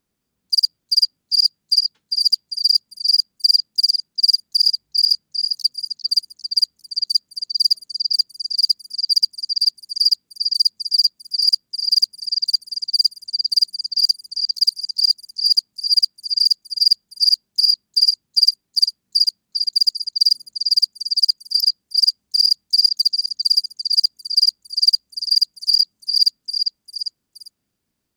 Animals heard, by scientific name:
Acheta domesticus